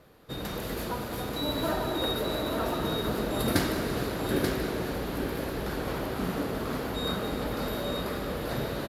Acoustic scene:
subway station